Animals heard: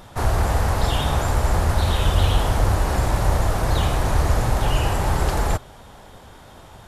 Black-capped Chickadee, Red-eyed Vireo